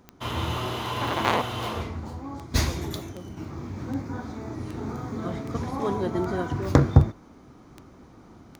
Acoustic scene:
cafe